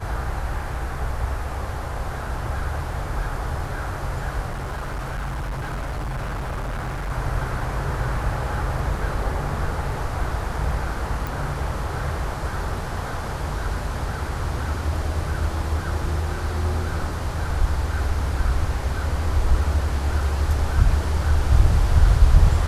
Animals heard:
American Crow